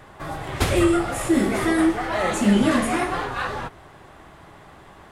huinan busy restaurant
This is a busy restaurant in suburban Shanghai with diners talking, plates and glasses being moved and an electronic announcement system.
glasses, voices, restaurant, Asian, China, Shanghai, Chinese, ambience, suburb, Nanhui, diners, plates, field-recording, meal, eating